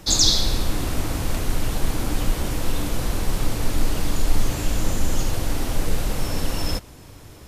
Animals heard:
Black-throated Green Warbler, Northern Parula, Ovenbird